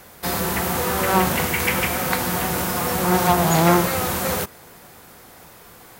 20070918.late.summer.03
a single bird species and flies. In scrub near Doñana, S Spain
ambiance, nature, birds